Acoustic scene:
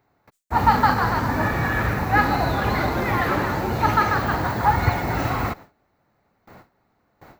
park